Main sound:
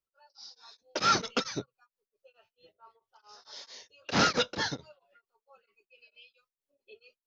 cough